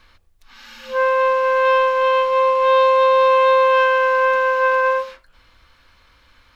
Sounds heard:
wind instrument and woodwind instrument, musical instrument, music